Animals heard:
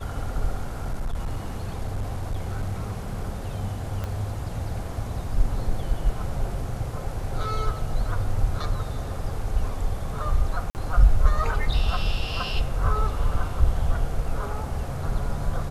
Canada Goose, Red-winged Blackbird